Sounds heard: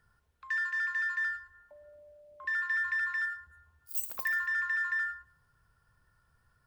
keychain, phone ringing